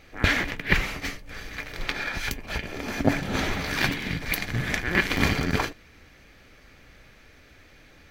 crumpling paper underwater